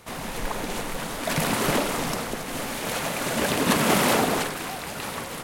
One am record in Odessa, Ukraine. It was a good time there))